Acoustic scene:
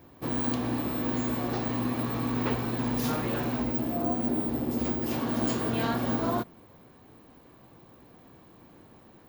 cafe